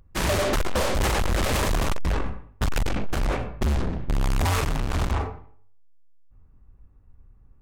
Unknown and very loud sound...
Made with one modular SunVox project
boom, booming, distortion, explosion, loud